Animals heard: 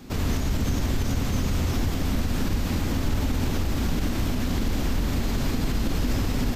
Black-and-white Warbler, Yellow-rumped Warbler